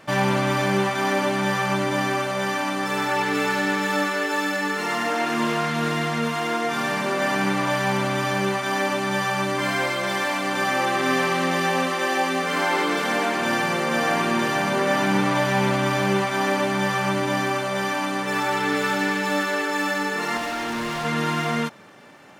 LEARNING - TWO BACKS MIX - FULL STRINGS & PAD
This is a part of the song who i consider is the most important in this mix version. There have 5 parts of the strings and pad, and the conformation if you listen attentionally.
pad, mix, backs, pads, two, learning, strings